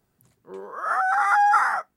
I dont'n know what it can be, maybe monster of little dino?
croak, monster, cheep, female, dinosaur, screech, dino, squawk, basilisk